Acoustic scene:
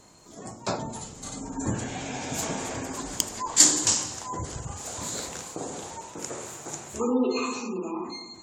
elevator